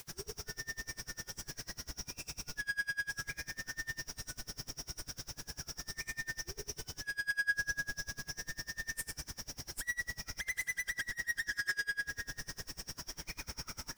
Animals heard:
Amazonian Motmot, Black-faced Antthrush, Bluish-fronted Jacamar, Hauxwell's Thrush, Thrush-like Wren, White-throated Toucan